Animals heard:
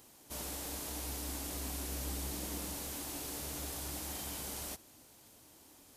Blue Jay